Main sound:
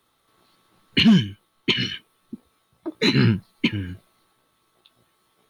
throat clearing